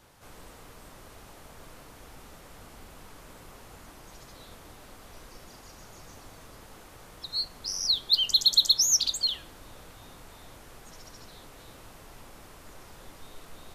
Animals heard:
Fox Sparrow, Mountain Chickadee, Wilson's Warbler